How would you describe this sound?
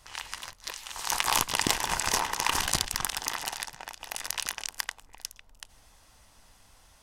Bones crunch human bone 3
the sound of someone's bones getting chrunch
bone, crunch, gore